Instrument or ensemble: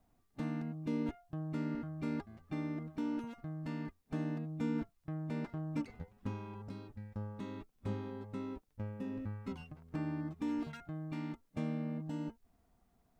acoustic guitar